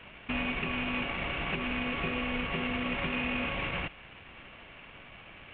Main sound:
slide rail